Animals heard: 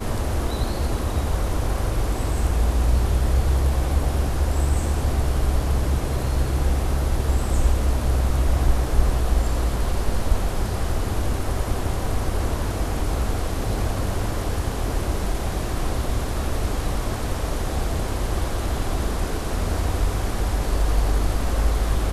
unidentified bird